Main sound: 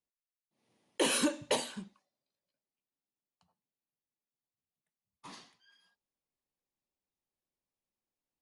cough